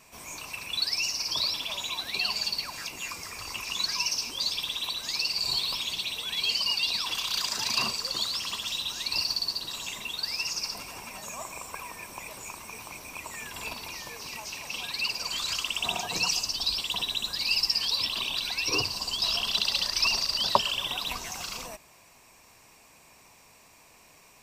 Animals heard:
African Emerald Cuckoo, Hunter's Cisticola, Spectacled Weaver